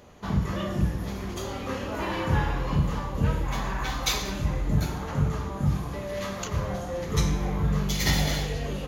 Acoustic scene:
cafe